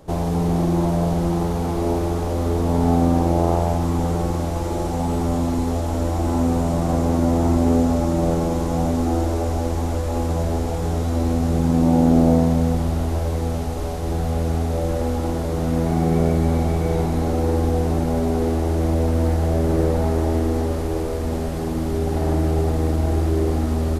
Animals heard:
Pileated Woodpecker